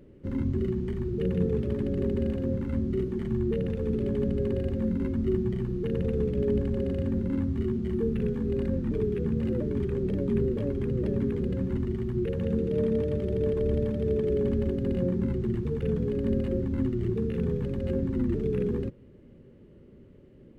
Granular Synthesis Crazy Sound
Ambience Field Recordings, Used granular sythesis and
crazy, excerpt, Granular, madness, sound, Synthesis